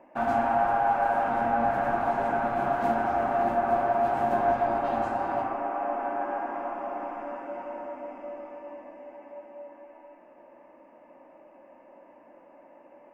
LAYERS 002 - Granular Hastings is an extensive multisample package containing 73 samples covering C0 till C6. The key name is included in the sample name. The sound of Granular Hastings is all in the name: an alien outer space soundscape mixed with granular hastings. It was created using Kontakt 3 within Cubase and a lot of convolution.